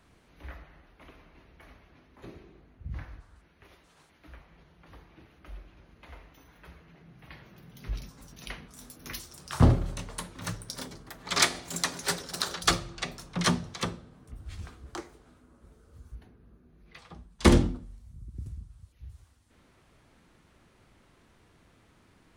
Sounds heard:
door open close, footsteps, keychain